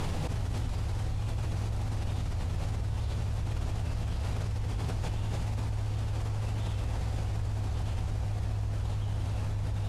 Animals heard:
Red-eyed Vireo